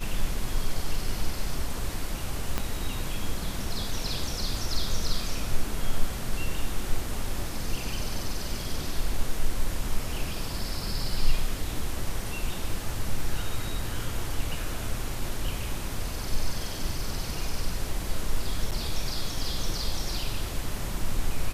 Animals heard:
American Crow, Black-capped Chickadee, Chipping Sparrow, Ovenbird, Pine Warbler, Red-eyed Vireo